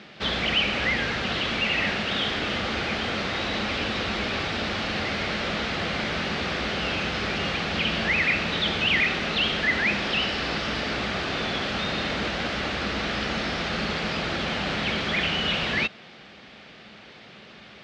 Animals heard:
Black-headed Grosbeak